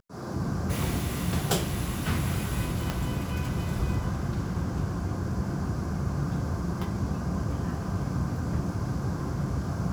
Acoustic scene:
subway